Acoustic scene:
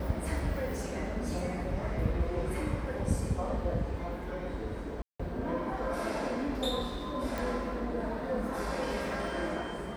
subway station